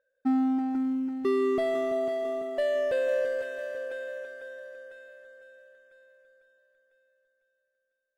90 bpm ATTACK LOOP 3 square sine melody 2 mastered 16 bit
This is a component of a melodic drumloop created with the Waldorf Attack VSTi within Cubase SX.
I used the Analog kit 1 preset to create this loop, but I modified some
of the sounds. It has a melodic element in it. The key is C majeur. Tempo is 90 BPM.
Length is 2 measures and I added an additional measure for the delay
tails. Mastering was done within Wavelab using TC and Elemental Audio
plugins.
90bpm, electro, loop, melodic, melodyloop, sine, square